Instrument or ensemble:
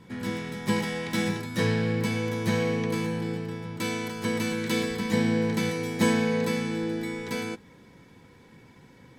acoustic guitar